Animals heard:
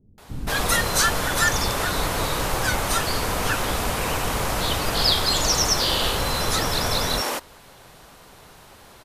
Fox Sparrow, MacGillivray's Warbler, Mountain Chickadee, Steller's Jay, Western Tanager